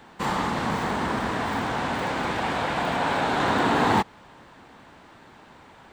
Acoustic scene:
street